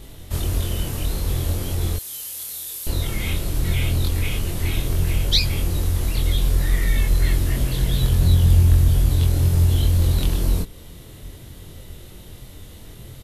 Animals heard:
Erckel's Francolin, Eurasian Skylark, Hawaii Amakihi